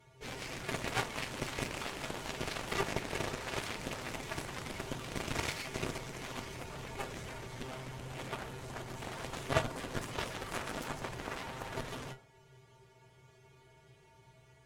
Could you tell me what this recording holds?
Train int moving passenger talking
Recording of a UK train journey with lots of passenger talking whilst the train is moving.
Equipment used: Zoom H4 internal mics
Location: About Letchworth Garden City
Date: 18 June 2015
talking, int, UK, passenger, Train